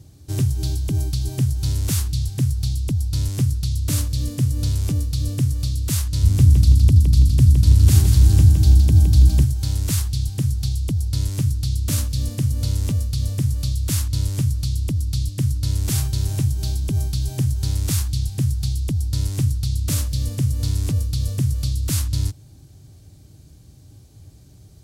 Electronic music loop M1.
Synths:Ableton live,Silenth1,M1
Synth, original, loop, bass, techno, kick, electro, music, house, hard, M1, Electronic, beat, drum, dance